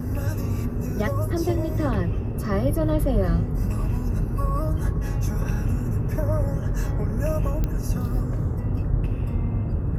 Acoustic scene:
car